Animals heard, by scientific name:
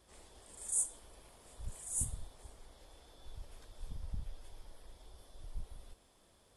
Aleeta curvicosta